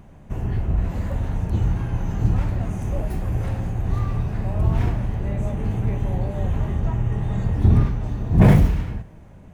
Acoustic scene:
bus